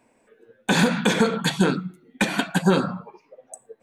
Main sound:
cough